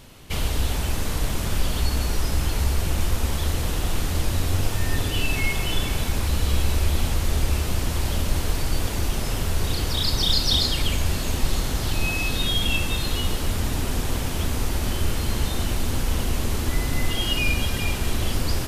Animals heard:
Black-and-white Warbler, Hermit Thrush, Mourning Warbler